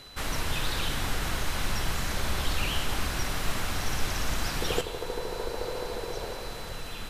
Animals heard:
Northern Parula, Pileated Woodpecker, Red-eyed Vireo